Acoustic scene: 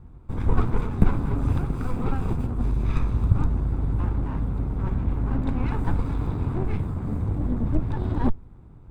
residential area